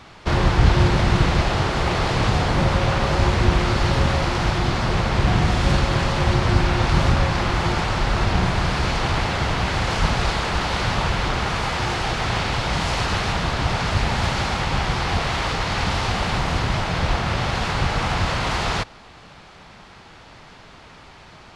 06.Mealt-Falls
Recording of the Mealt Falls (waterfall falling into the see from high cliffs on North Skye). Sound of the falls and sea underneath combined with haunting piping of wind entering the railing surrounding the viewpoint.